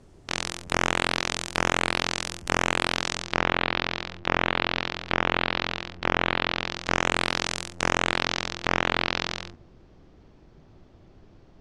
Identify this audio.
These clips are buzzing type audio noise.
Various rhythmic attributes are used to make them unique and original.
Square and Triangle filters were used to create all of the Buzz!
Get a BUZZ!
Artificial, Buzz, Buzzing, Factory, Industrial, Machine, Machinery, Noise